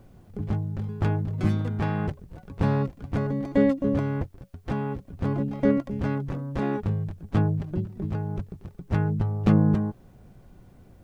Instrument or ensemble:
acoustic guitar